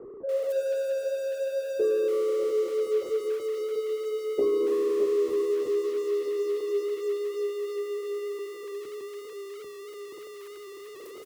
made with vst instruments